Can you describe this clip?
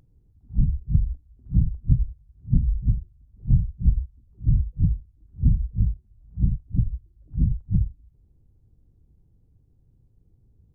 The sound of a pulsating heart muscle or heart. Calm pulsation of the heart. Created artificially. Hope this will be helpful to you. Enjoy it!
Please, share links to your work where this sound was used.
Note: audio quality is always better when downloaded.